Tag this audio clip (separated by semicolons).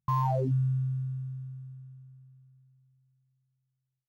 acid; bass; lead; multisample; ppg